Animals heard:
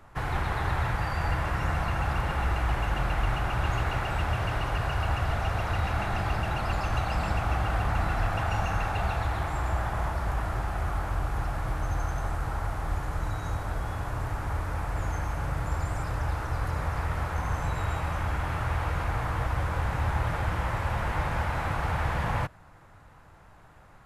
Black-capped Chickadee, Common Yellowthroat, Northern Flicker, Song Sparrow, unidentified bird